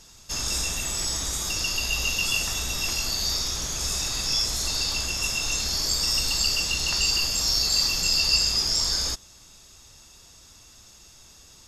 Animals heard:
Little Tinamou